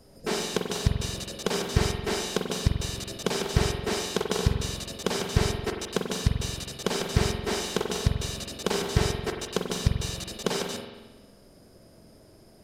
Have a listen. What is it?
Melodic succession 100 6-8
Catchy beat with an awesome end
catchy, loop, beat